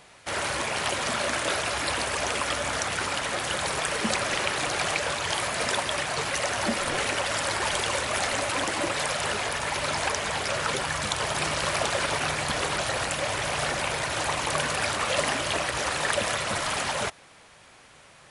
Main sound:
stream or river